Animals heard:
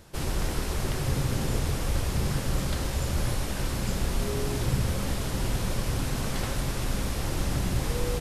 White-tipped Dove